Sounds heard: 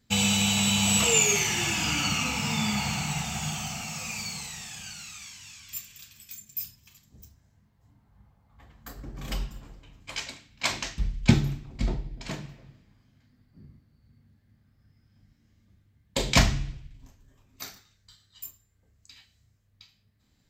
door open close, keychain, vacuum cleaner